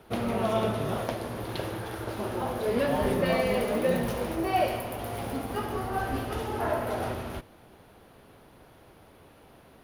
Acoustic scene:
subway station